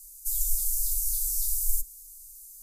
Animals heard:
American Robin, Ovenbird, White-breasted Nuthatch